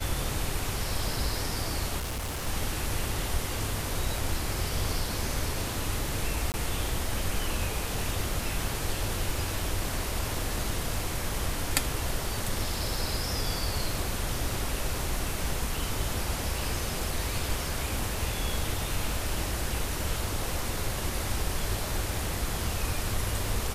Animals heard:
Hermit Thrush, Orange-crowned Warbler